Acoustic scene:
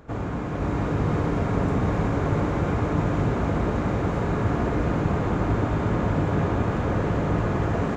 subway